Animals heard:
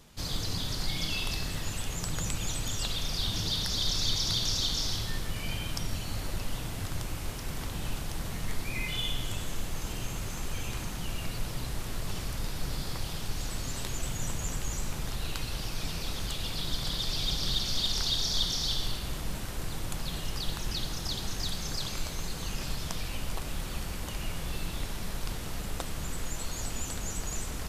Black-and-white Warbler, Ovenbird, Wood Thrush